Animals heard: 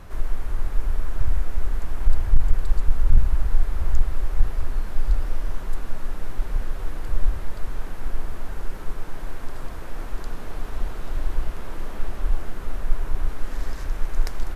Black-throated Blue Warbler